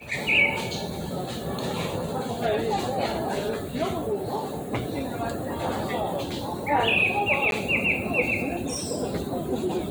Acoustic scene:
park